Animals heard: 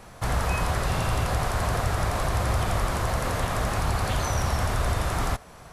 Red-winged Blackbird